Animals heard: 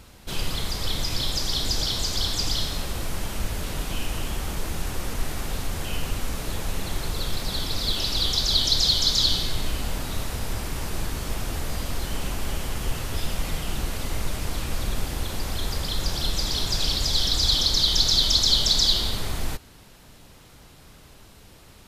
Ovenbird, Scarlet Tanager, Unknown